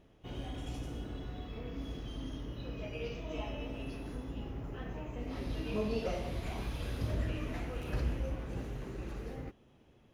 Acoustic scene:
subway station